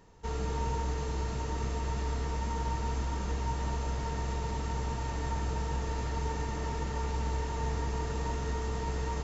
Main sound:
fan